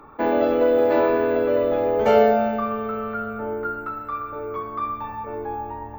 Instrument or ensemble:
solo piano